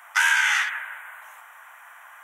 Most likely a crow (slight chance it was a raven) doing it's thing. Fadein/out applied. (Edited in Audacity)
Zoom H2n, XY mode